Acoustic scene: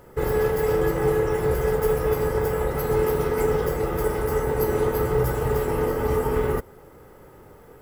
restroom